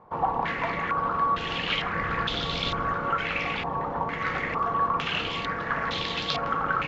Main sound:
pump